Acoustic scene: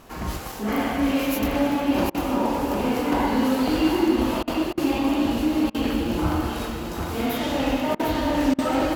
subway station